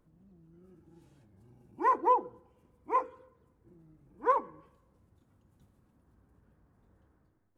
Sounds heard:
bark, dog, domestic animals and pets, animal